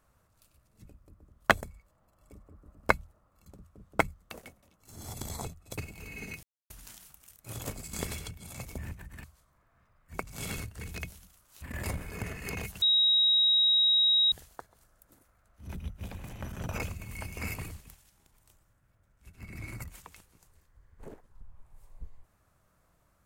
Brics grinding together